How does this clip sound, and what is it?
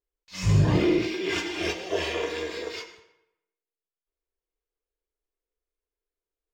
Monster Roar 11
monster roar scream villain horror
horror, monster, roar, scream, villain